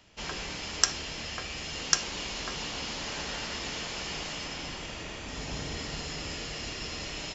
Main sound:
valve